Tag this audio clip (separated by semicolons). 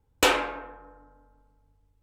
atonal; metal; percussion